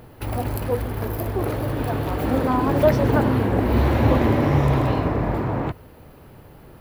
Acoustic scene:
street